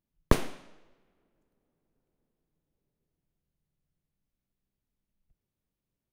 Title: Forest
Date: ~07.2016
Details: Recorded reverb with balloon outside.